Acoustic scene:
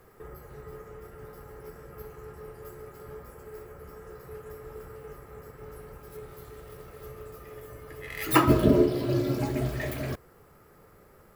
restroom